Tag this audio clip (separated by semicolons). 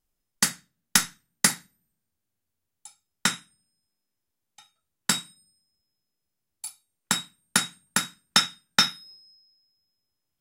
anvil; banging; copper-hammer; hammer; metal; smithy; stereo; tapping; tool-steel; xy